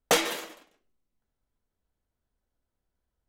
aluminum cans rattled in a metal pot